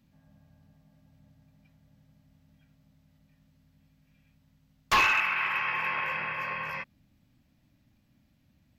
2017 20 03 SPRINGS IR2
Industrial springs recorded with piezos
bang, convolution, fx, hit, impact, impulse, industrial, ir, iron, metal, oscillator, plate, resonate, resonator, reverb, shot, spring, steel, struck